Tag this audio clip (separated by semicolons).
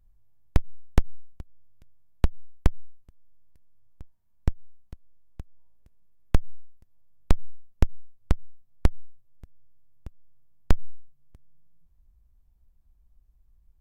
flicker; light; strobe; stroboscope